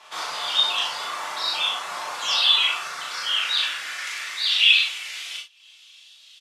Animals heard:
Ovenbird, Red-eyed Vireo